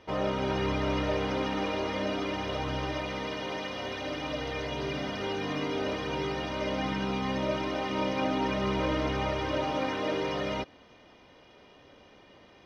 moving strings
Sampled impression of one of the sounds I made on my Roland D50.
D50, Synthesizer